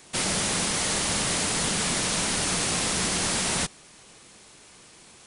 sample exwe 0202 cv fm lstm 256 3L 03 lm lstm epoch5.56 1.6729 tr
generated by char-rnn (original karpathy), random samples during all training phases for datasets drinksonus, exwe, arglaaa